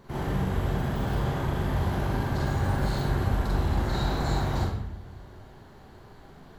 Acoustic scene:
street